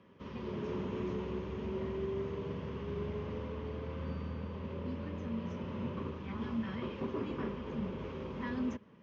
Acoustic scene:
bus